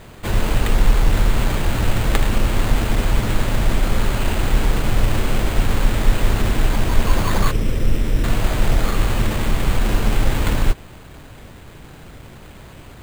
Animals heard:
Black-throated Green Warbler, Yellow-rumped Warbler